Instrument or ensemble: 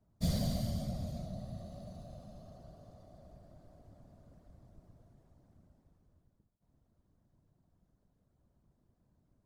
mbira mavembe (gandanga)